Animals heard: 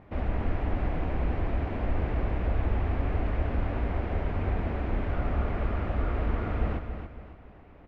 American Crow